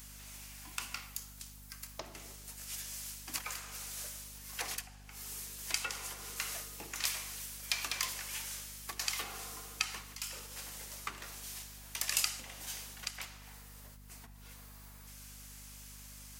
opening and closing a loft door
opening a big loft door from the ceiling and unfold the wooden ladder. climbing slowly upstairs and downstairs, folding the ladder again and closing the squeaky door. a second version of climbing upstairs width man shoes is included at the end